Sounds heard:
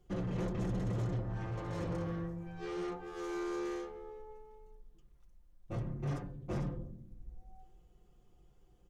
squeak